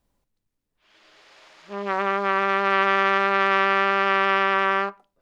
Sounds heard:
trumpet, brass instrument, musical instrument, music